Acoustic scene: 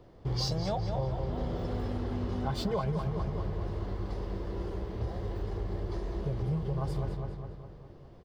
car